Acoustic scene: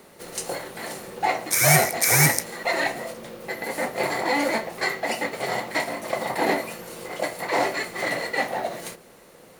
kitchen